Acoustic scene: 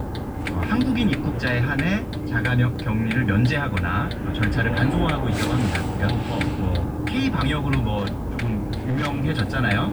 car